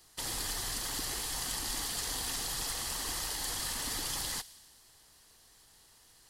Cascading Water #1
Water Feature at Uni
field-recording, fountain, water